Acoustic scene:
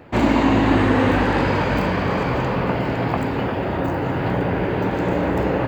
street